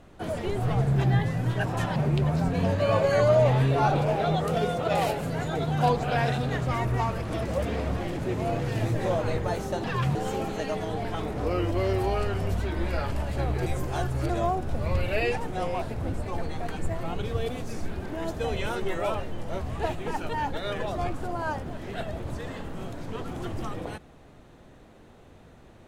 015 walking time square part 1
Walking around Time Square in New York City at around midnight Friday March 2nd (Technically Saturday the 3rd, but you know what I mean). It was a bit windy that night so unfortunately there is some wind noise.Recorded with Zoom H4 on-board mics and included wind muff.Part 1 of 2 (walking on Broadway)